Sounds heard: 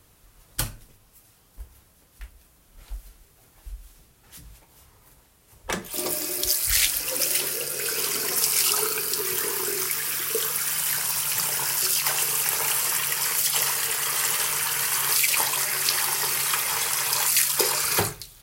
footsteps, running water